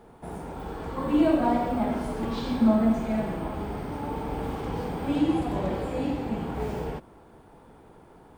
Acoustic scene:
subway station